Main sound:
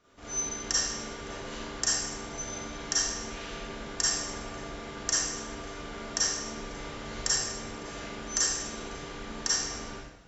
valve